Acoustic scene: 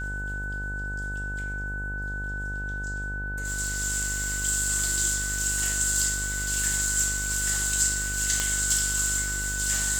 restroom